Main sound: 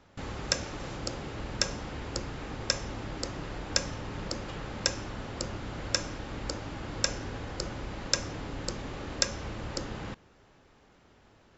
valve